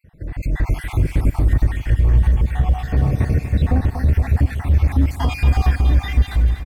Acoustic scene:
bus